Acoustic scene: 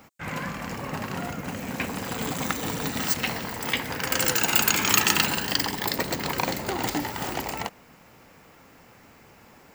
park